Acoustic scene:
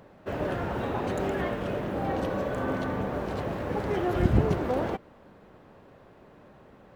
crowded indoor